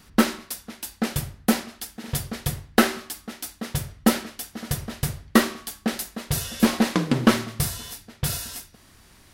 A straight drum beat from the song "The what ifs" played by me.